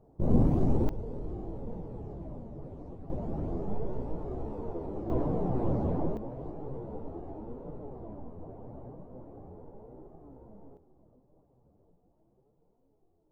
Torpedo launch underwater 2
This launch is a modified version of Torpedo launch underwater, it has some more phaser added to create the sound of the water sounds.
projectile, fire, explosion, torpedo, rocket, launch, missile, blast